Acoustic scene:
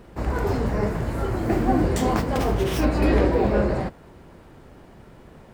subway station